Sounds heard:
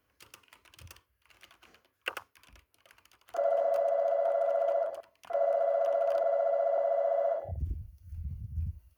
bell ringing, footsteps, keyboard typing